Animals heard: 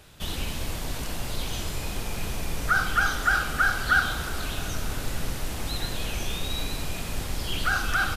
American Crow, Eastern Wood pewee, Red-eyed Vireo